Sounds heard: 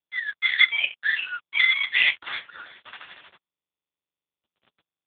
bird, wild animals, animal